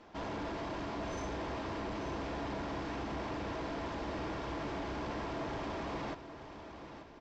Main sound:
fan